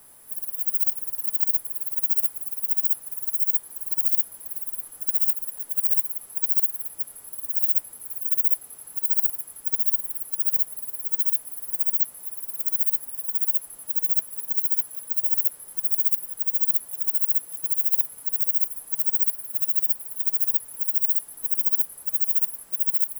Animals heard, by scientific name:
Tessellana tessellata